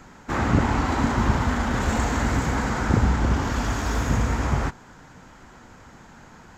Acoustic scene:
street